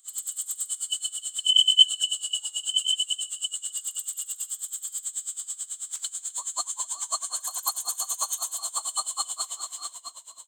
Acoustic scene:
park